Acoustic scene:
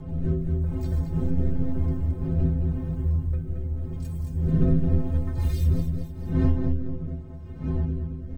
car